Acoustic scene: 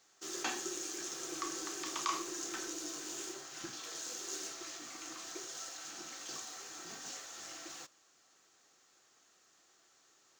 restroom